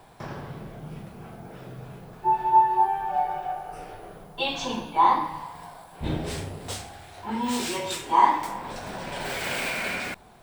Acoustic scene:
elevator